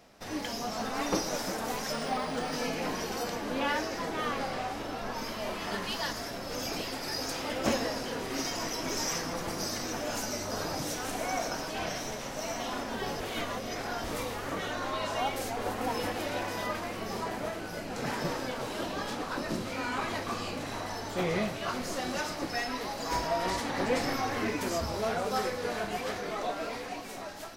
Bastoners walking through the market of Sant Andreu. Nov 30, 2013. Zoom H2.
bastoners, bells, field-recording, market, people, rattles, sonsstandreu, soundscape